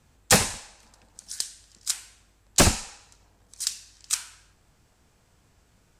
Cock and Fire
A gun sound that I made by Putting my microphone in a cereal box, putting paper into the box, and firing into the paper.
Box, Cock, Pistol